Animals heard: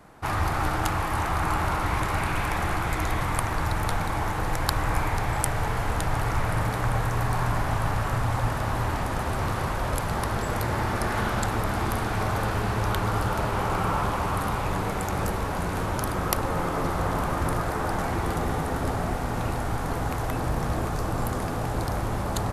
Black-capped Chickadee